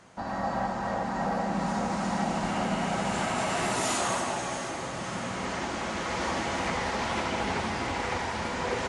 Just a simple recording of an HST whizzing past me at about 100MPH accelerating to 125MPH however